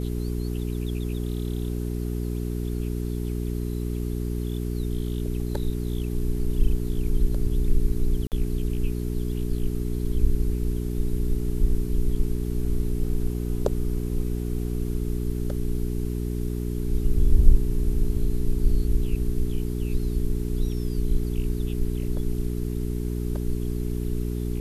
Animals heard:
Eurasian Skylark, Hawaii Amakihi